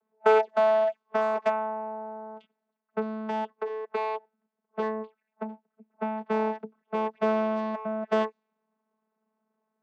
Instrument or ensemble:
acoustic guitar